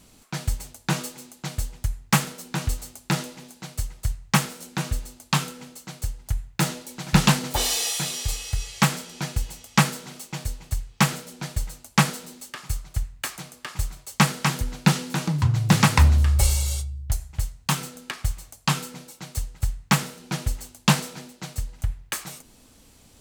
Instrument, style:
drum kit, latin